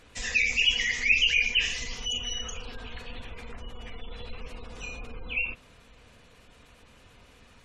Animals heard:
Iiwi, Red-billed Leiothrix